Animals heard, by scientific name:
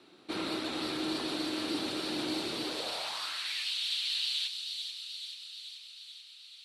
Neocicada hieroglyphica